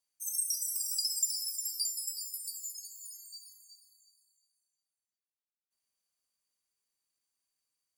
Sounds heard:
chime, bell